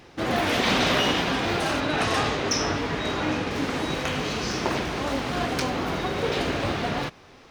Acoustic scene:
subway station